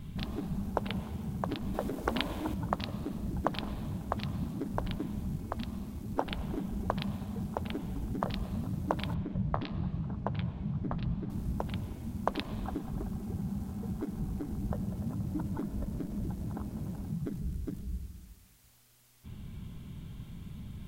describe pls
Walking a Heartbeat Underwater
A door squeaks and slams shut. Footsteps and a heartbeat are heard walking down a hall in a structure that seems to be underwater. Listen for yourself and let your imagination come to your own conclusion.
Recorded with a Yamaha keyboard using Audacity and a little creativity.
No acknowledgement necessary but most appreciated.
Thank you & have fun!
bubbles, door-slam, medical, slam, submarine, under-water, underwater